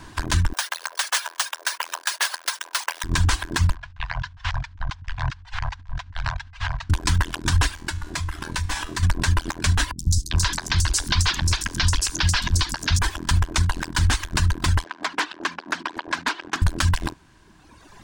Distorted, broken, analogue loop, monotribe [111 BPM] BUSY
Dug up from an old project.
Korg Monotribe groovebox processed by a Doepfer A-189-1 Bit Modifier, a lowpass- and a highpass-filter.
Recorded using NI Maschine.
11.10.2013
It's always nice to hear what projects you use these sounds for.
broken, groovebox, processed, drum-loop, analogue, driven, electronic, drum, rhythmic, analog, loop